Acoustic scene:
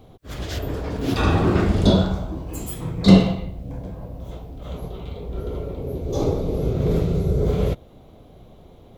elevator